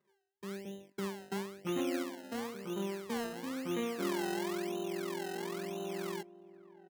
Blues for the masses 05
Jazz or blues piano samples.